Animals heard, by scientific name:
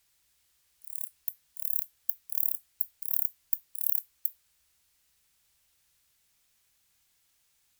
Barbitistes ocskayi